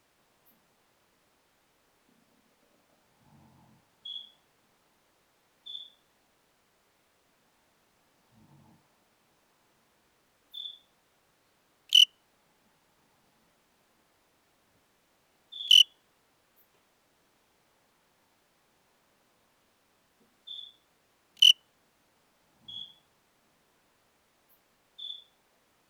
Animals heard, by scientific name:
Eugryllodes pipiens